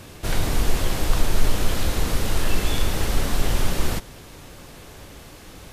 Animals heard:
Red-eyed Vireo